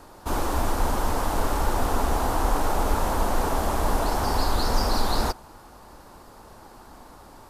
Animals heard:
Common Yellowthroat